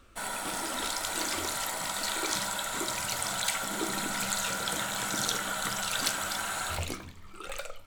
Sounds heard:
water tap and faucet, domestic sounds and home sounds